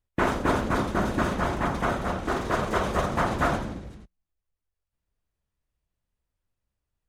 door metal knock heavy bang from other side
recorded with Sony PCM-D50, Tascam DAP1 DAT with AT835 stereo mic, or Zoom H2
bang, door, from, heavy, knock, metal, other, side